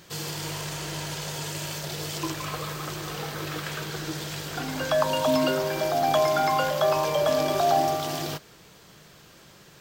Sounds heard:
microwave, phone ringing, running water